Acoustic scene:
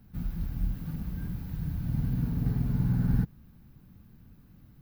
residential area